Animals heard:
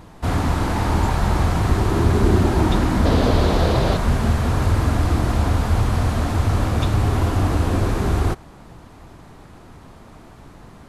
Red-winged Blackbird